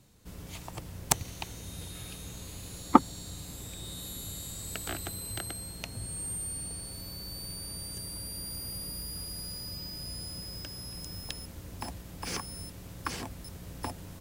Canon DOS D30 (3x with flash)
A Canon DOS D30. This is a nice digital camera.
Auto focus sounds two beeps and SLR shutter click. Three shots with flash on. I'm pretty sure this camera is making these sounds naturally (mechanically) and the shutter click is not synthesized.
This is a similar sound to "Canon DOS D30 (single)" but with the high pitched flash. Notice how the flash sound stops when the auto focus servo engages.
AKG condenser microphone M-Audio Delta AP